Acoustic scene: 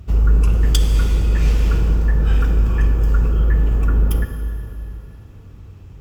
car